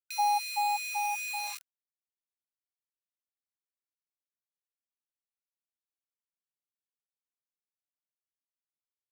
Sample of a saron key from an iron gamelan. Basic mic, some compression. The note is pelog 4, approximately a 'G#'